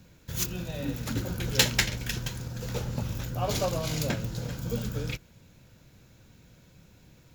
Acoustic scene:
crowded indoor